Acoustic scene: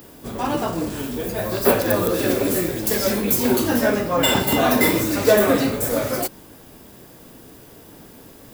restaurant